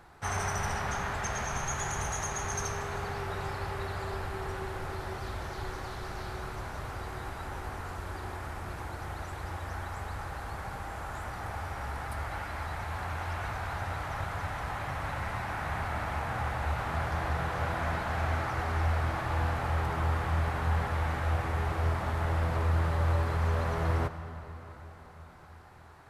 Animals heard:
Common Yellowthroat, Downy Woodpecker, Ovenbird